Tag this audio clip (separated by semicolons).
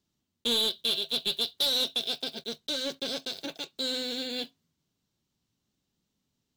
looney-tunes; funny; insect; cartoon; vocal; mel-blanc; fanfare; ant